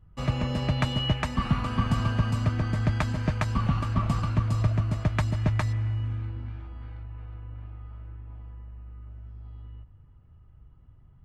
a loop (needs to be cut) or as is at 110 bpm
110bpm, distorted, drums, guitar, loop, strange